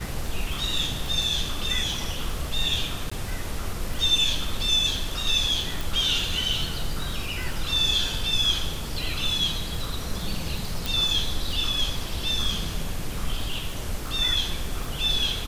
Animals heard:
American Crow, Blue Jay, Red-eyed Vireo